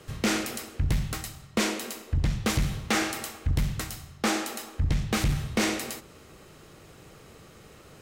Funk Shuffle D
Funk Shuffle 90BPM